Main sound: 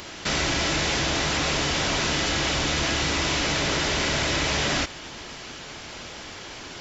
fan